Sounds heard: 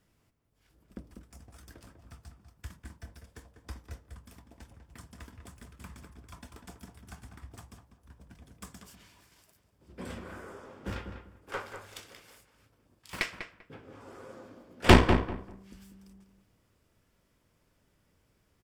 keyboard typing, wardrobe drawer open close